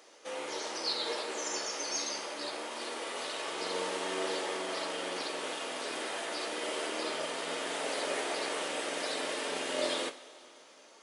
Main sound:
lawn mower